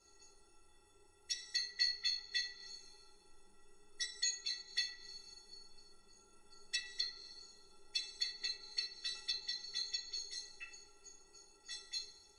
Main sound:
bird chirp